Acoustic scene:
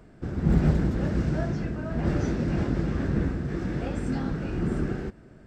subway